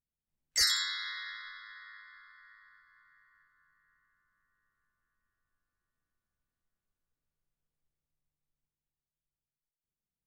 Hand Bells, Cluster
All of the sounds in my "Hand Bells, Singles" pack clumped together to make this cluster chord. It is 13 notes in total; the entire chromatic scale from Low-C to High-C.
An example of how you might credit is by putting this in the description/credits:
And for more awesome sounds, do please check out my sound libraries or SFX store.
The sound was recorded using a "H1 Zoom V2 recorder".
Edited using Audacity on 15th March 2016.